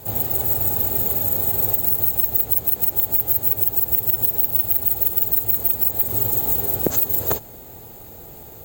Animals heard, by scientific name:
Sepiana sepium